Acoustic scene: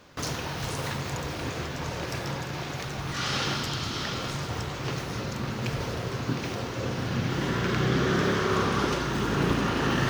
residential area